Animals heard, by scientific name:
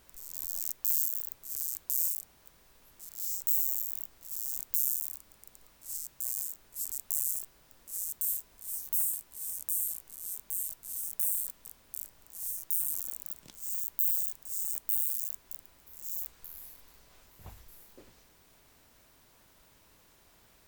Uromenus elegans